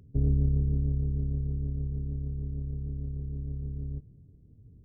House Organ C#1
A multisampled house organ created on a shruthi 1 4pm edition. Use for whatever you want! I can't put loop points in the files, so that's up to you unfortunatel
Happy-Hardcore, Multisampled, Organ